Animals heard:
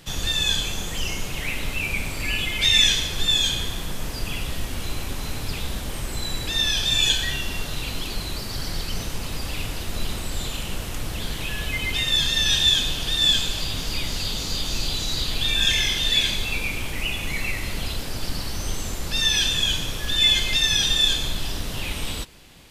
Black-and-white Warbler, Black-capped Chickadee, Black-throated Blue Warbler, Blue Jay, Ovenbird, Red-eyed Vireo, Rose-breasted Grosbeak, Wood Thrush